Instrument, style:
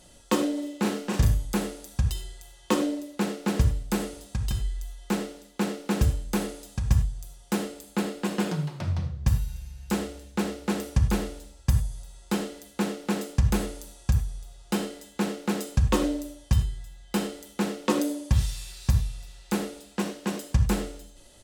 drum kit, rock